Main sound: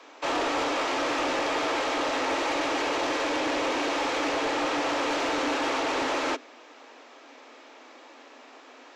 fan